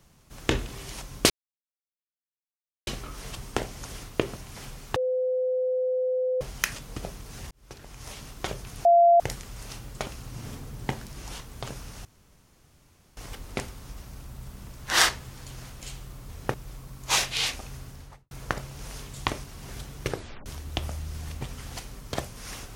Pasos suaves 02
Pasos lentos y suaves en loseta. slow and soft Footsteps in tile.